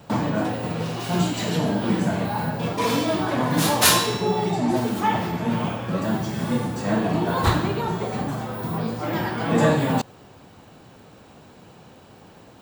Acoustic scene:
crowded indoor